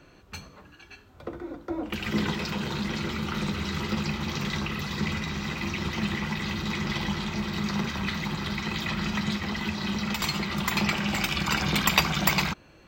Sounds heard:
cutlery dishes, running water